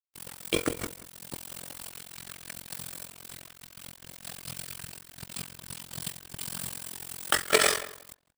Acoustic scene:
kitchen